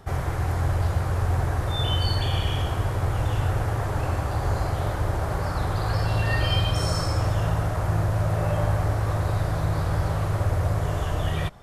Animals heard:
Common Yellowthroat, Wood Thrush